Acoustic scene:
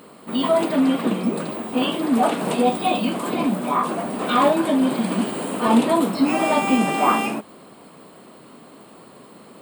bus